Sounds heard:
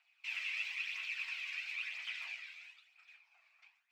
toilet flushing